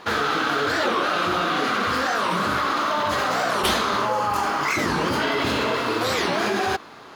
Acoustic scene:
cafe